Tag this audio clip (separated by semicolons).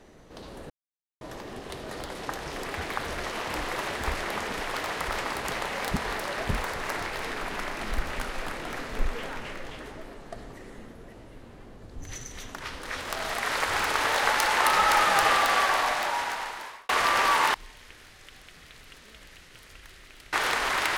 applause; audience; cheer; cheers; clap; crowd; foley; loud; people; performance; polite; show; theater